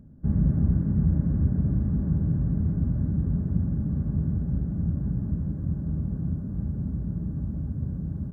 Big Reverb Kick 2
A kick Drum with a massive reverb tail
drum, kick, massive, reverb, tail